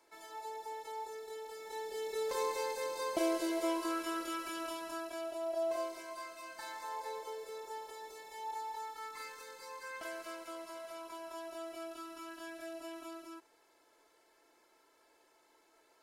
Texas Ranger 005
Electric dulcimer kind of synth part
electronica, thin